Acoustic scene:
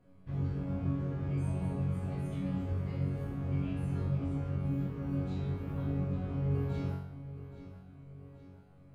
subway